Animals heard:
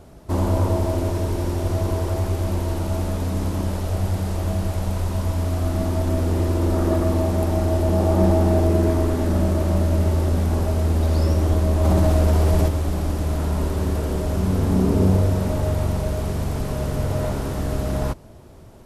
American Goldfinch